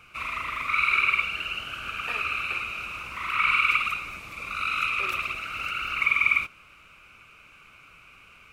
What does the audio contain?
Several different species of frogs croaking and singing on a pond in central Wisconsin in June. Two clips stitched together smoothly so you shouldn't be able to hear where they are joined. Recorded with a Tascam DR-40.
toads, lake, amphibians, frogs, pond, wetland, swamp, wisconsin